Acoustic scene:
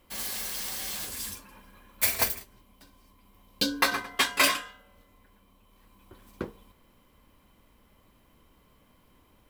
kitchen